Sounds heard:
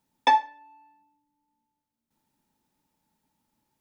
bowed string instrument, musical instrument, music